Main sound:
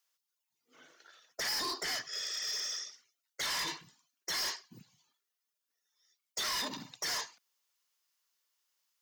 cough